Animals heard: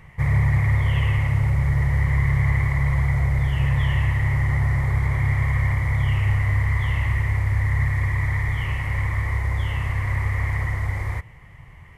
Veery